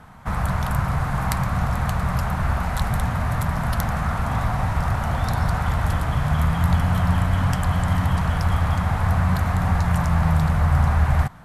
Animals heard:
Northern Cardinal